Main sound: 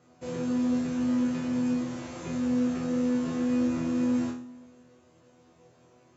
slide rail